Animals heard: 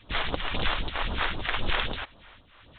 Black-and-white Warbler